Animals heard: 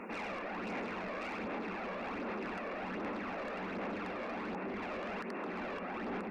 Black-capped Chickadee, Northern Cardinal